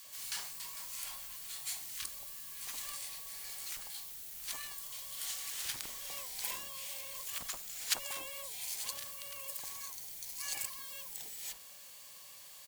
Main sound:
mosquito